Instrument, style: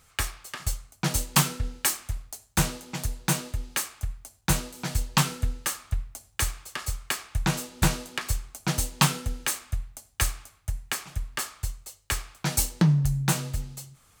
drum kit, reggae